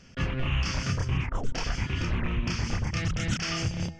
130 bpm, This was generated entirely using FL10 studio version.